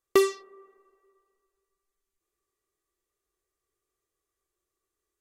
MOOG LEAD G
moog minitaur lead roland space echo
echo, lead, minitaur, moog, roland, space